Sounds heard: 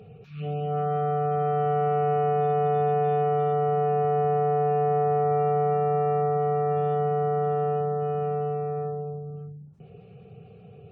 wind instrument and woodwind instrument, musical instrument, music